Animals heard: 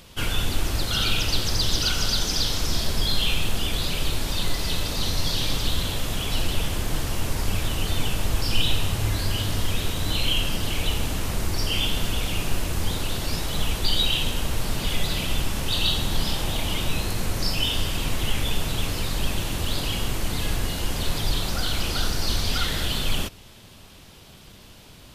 American Crow, Eastern Wood pewee, Ovenbird, Red-eyed Vireo